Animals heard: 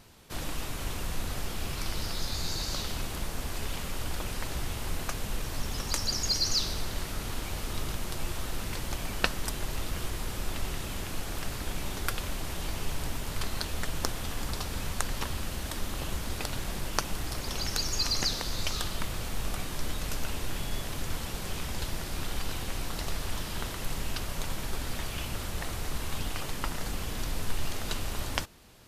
Chestnut-sided Warbler